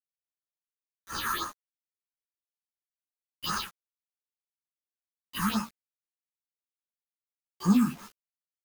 oh - Startled surprise
Sounds recorded for a personal project. I recorded myself doing different kinds of low, soft surprise sounds and shifted the pitch to a more female voice range.
awe, female, oh, surprise, voice, woman